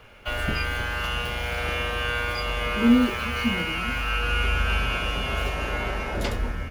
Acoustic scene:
elevator